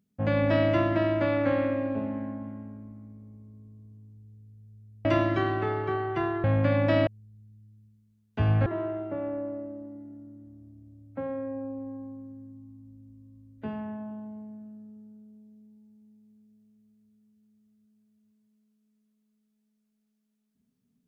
Melancholic piano music for a variety of projects.
Created by using a synthesizer and recorded with a Zoom H5. Edited with audacity.